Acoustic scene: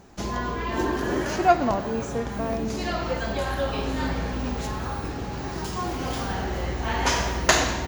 cafe